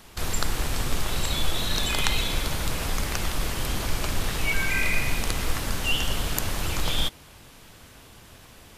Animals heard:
Veery, Wood Thrush